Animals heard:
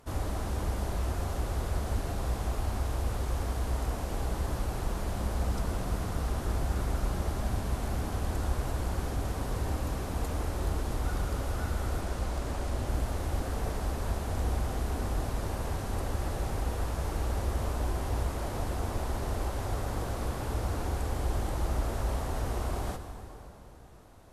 American Crow